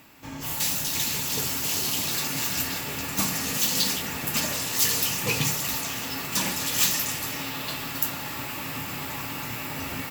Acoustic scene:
restroom